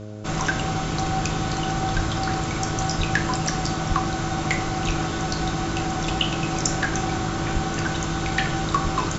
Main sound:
pump